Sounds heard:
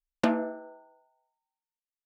snare drum, drum, percussion, musical instrument, music